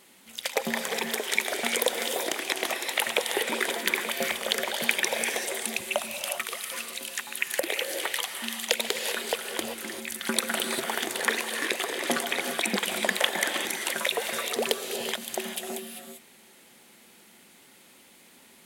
Fast, Low Frequency Dropping Water
Single Small Fountain Recorded with Zoom H4
gurgle, gurgling, ambient, relaxing, shallow, creek, stream, water, babbling, flow, liquid, splash, drip, bubbling, brook, meditation, field-recording, nature, flowing, waterfall, meditative, relaxation, trickle, river